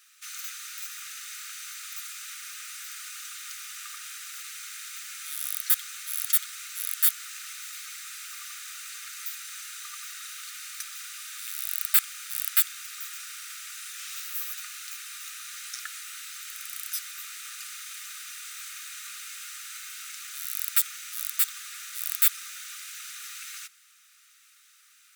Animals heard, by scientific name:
Poecilimon nobilis